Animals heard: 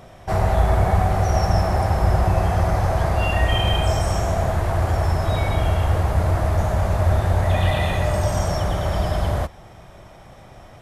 American Goldfinch, Wood Thrush, unidentified bird